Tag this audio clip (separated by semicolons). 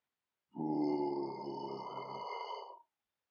Idle; Undead; Walk; Zombie